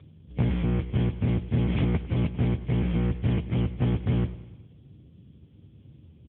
a basic low glitch rhythm/melody from a circuit bent tape recorder